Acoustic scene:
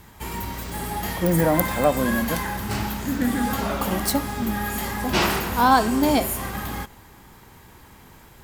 restaurant